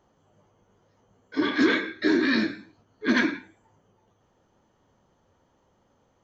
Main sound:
throat clearing